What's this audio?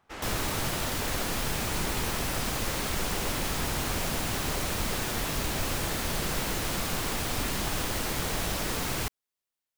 City Street Traffic 04
Afternoon rush hour traffic on a four lane city road recorded from a roof balcony.
Rode M3 > Marantz PMD661.